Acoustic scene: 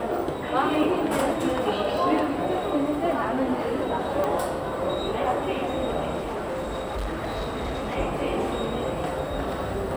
subway station